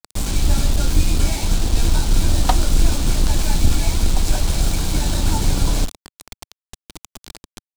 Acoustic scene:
car